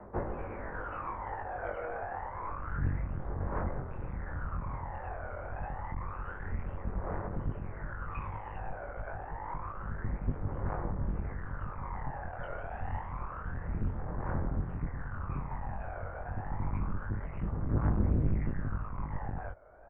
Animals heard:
American Robin, Gray Catbird, Red-winged Blackbird